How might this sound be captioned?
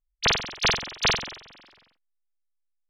short FM generated tones with a percussive envelope